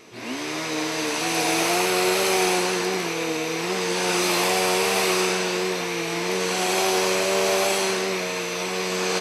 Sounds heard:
domestic sounds and home sounds